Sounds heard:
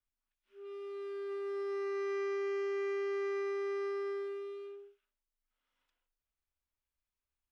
wind instrument and woodwind instrument, musical instrument, music